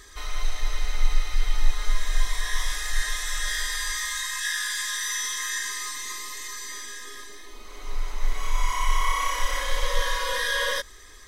I processed a ringtone that I made with a granular resynthesis application. Ambient Grains.